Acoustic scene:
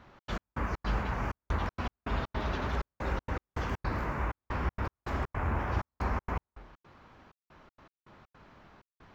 residential area